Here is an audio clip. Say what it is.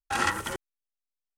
Metsal Rubbin'
Metal is dead labor made permanent. Its resonance is the result of many workers' toil and intelligence struggling over a product that will belong to someone else. The urban environs sounds out this secret fact of social life; the real trick is learning how to hear it.
Recorded with a Tascam Dr100mkii.
drum-kits, field-recordings, percussion, sample-pack